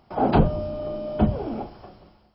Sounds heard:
printer, mechanisms